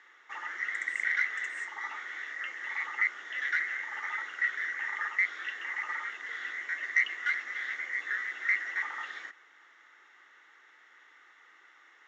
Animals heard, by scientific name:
Boana bischoffi, Boana prasina, Sphaenorhynchus surdus